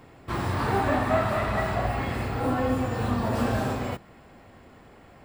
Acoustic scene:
cafe